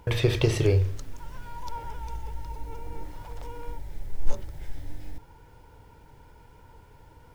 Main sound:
mosquito